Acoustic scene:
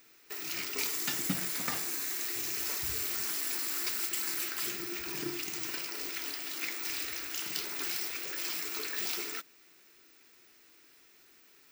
restroom